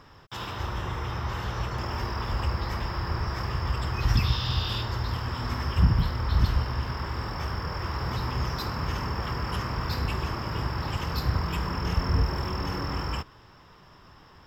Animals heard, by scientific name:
Anaxipha vernalis